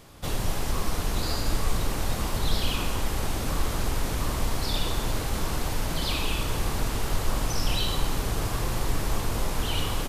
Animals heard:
Eastern Chipmunk, Red-eyed Vireo